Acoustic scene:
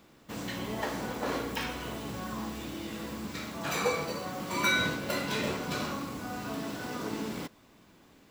cafe